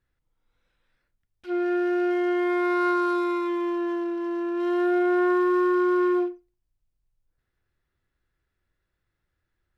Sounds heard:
wind instrument and woodwind instrument, musical instrument, music